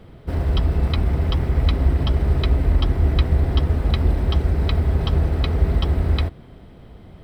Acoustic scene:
car